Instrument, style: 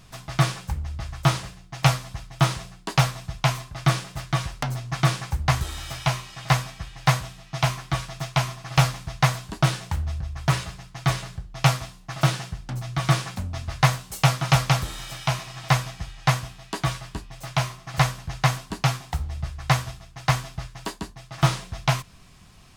drum kit, neworleans